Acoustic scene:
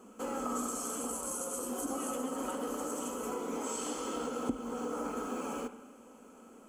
subway station